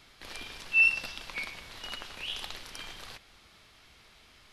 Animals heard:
Iiwi